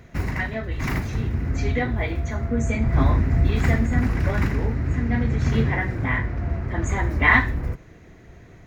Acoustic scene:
bus